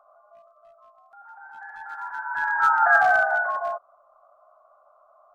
A weird alien ice cream man speeds past you, not stopping!